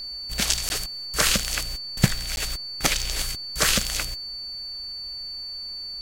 Walking foley performance 4
Extended foley performance, starts at for the movie "Dead Season."
dead-season, floor, foley, shoe, step, walk